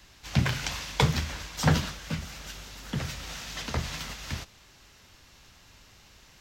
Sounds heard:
footsteps